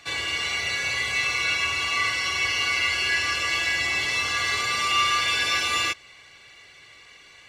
go nuts
acousmatic electronic experimental film sound-design